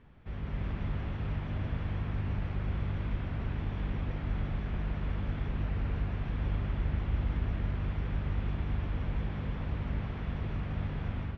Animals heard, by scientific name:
Platycleis albopunctata